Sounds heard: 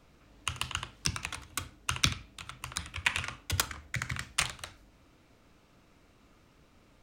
keyboard typing